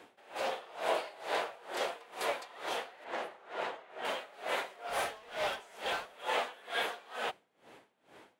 Cricket (Sport)
In the crowd, watching a 20/20 Cricket match between two Australian teams.
2020, cheering, Cricket, crowd, sport